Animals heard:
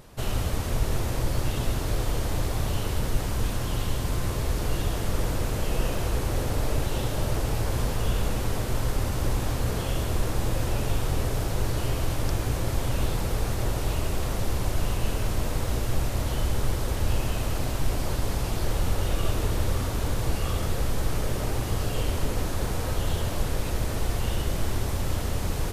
Red-eyed Vireo